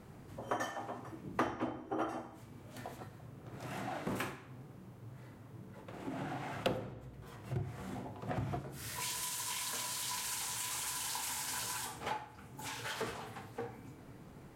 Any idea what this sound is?
Kitchen Ambience
Various kitchen noises. I recorded this while making foley for a film recently. It's intentionally roomy and captured from medium distance which was the position of the listener. There's no significant background roomtone (no traffic, fridge hum or voices), just the exagerated cutlery movements, glasses and cups clingings, water sink, cabinets, fridge door and stuff.
Device: Zoom H6
Microphones: 2 Oktava MK 012 in ORTF position
cabinet, cutlery, dishes, drain, glasses, kitchen, kitchen-activity, kitchen-movements, kitchen-noises, noises, sink, tap